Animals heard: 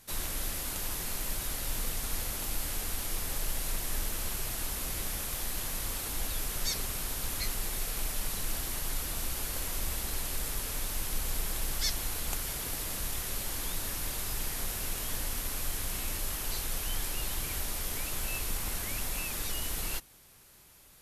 Hawaii Amakihi, Red-billed Leiothrix